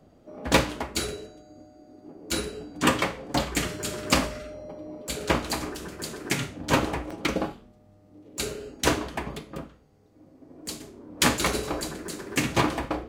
pinball-full game
Full game on a 1977 Gottlieb Bronco Pinball machine. Recorded with two Neumann KM 184 in an XY stereo setup on a Zoom H2N using a Scarlett 18i20 preamp.
arcade, Neumann-KM-184, flipper, Zoom-H2N, pinball, bronco, game, Focusrite, bar-athmosphere, plunger, gameroom, Scarlett-18i20, bumper, Gottlieb